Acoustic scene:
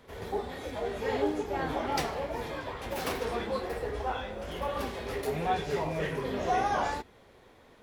crowded indoor